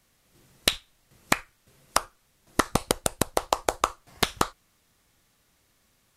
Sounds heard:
clapping, hands